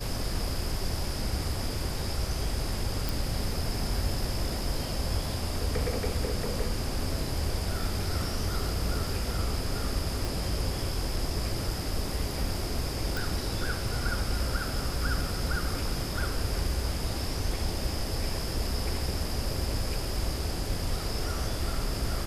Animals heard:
American Crow, Yellow-bellied Sapsucker